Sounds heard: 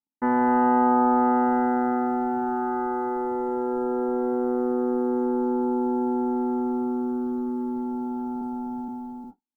piano, keyboard (musical), musical instrument, music